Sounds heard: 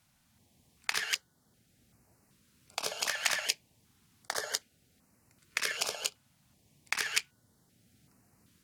camera, mechanisms